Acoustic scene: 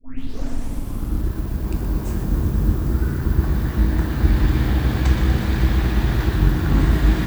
residential area